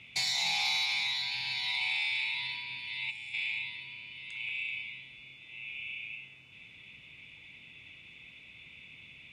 Clang violent swing 2
A metal spring hit with a metal rod, recorded in xy with rode nt-5s on Marantz 661. Swinging backwards and forwards